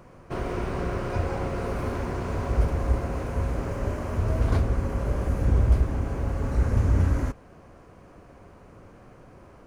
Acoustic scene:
subway